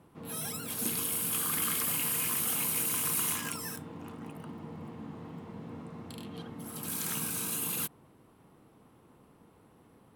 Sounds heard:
water tap and faucet, domestic sounds and home sounds